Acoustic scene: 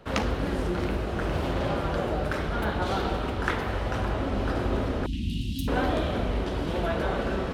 crowded indoor